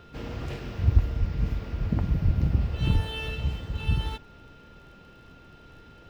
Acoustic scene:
residential area